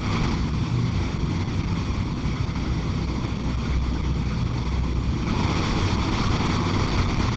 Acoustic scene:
subway